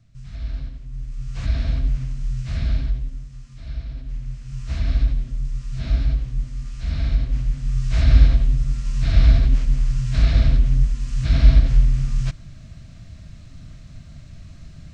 Horror Pulsating Drone Loop
Horror \ thriller breathing pulsating drone.
Perfectly looped.
ambience, dark, drone, horror, loop, low, pulsating, pulse, rumple, sci-fi, thriller